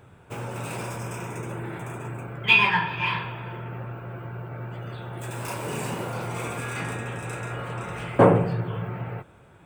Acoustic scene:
elevator